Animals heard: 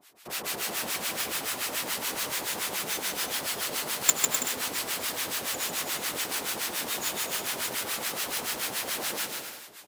Mouse-colored Penduline-Tit